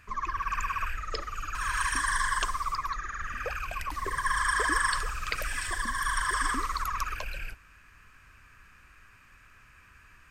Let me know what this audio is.
Alien swamp
Alien ambience that resembles "swamp" sounds usually heard in works of fiction.
Made by modifying some of my recordings (crickets chirping and water lapping).
Aside from crickets, no other animal species were recorded to create this sound.
•Credit as Patrick Corrà
•Buy me a coffee